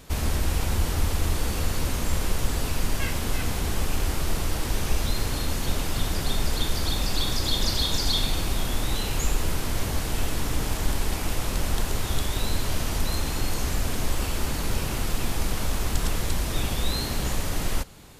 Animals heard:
Black-throated Green Warbler, Blackburnian Warbler, Eastern Wood pewee, Ovenbird, Red-breasted Nuthatch